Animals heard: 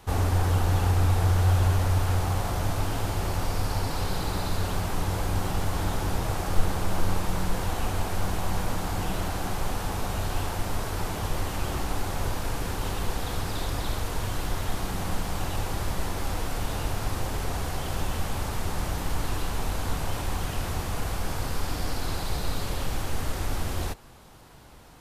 Ovenbird, Pine Warbler, Red-eyed Vireo